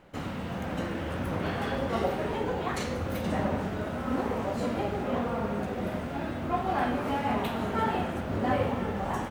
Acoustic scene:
restaurant